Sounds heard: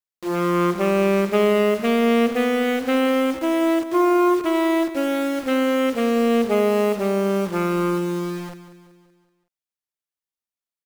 wind instrument and woodwind instrument, musical instrument, music